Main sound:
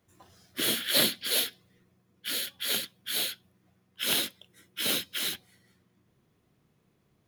sniff